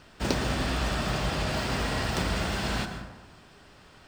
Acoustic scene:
street